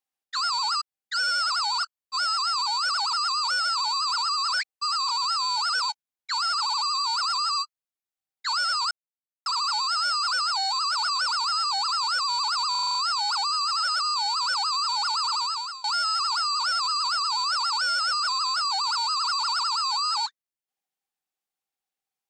Creepy Ring Modulation (Hellraiser style)
Attempt to recreate the ringmod effect that sounds the first time the cenobites appear in the 1987 original Hellraiser movie. Recreated with a Roland JD-Xi + Protools + Roland Quad-Capture.
1987, Ring, effect, synth, Modulation, creepy, Hellraiser, Ring-Modulation, fx